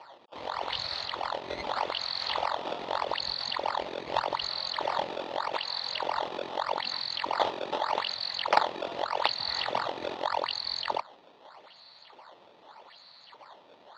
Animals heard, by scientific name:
Eunemobius carolinus